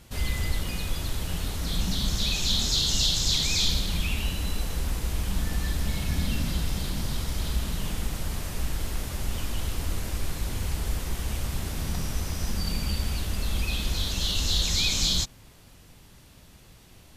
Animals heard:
Black-throated Green Warbler, Hermit Thrush, Ovenbird, Red-eyed Vireo, Scarlet Tanager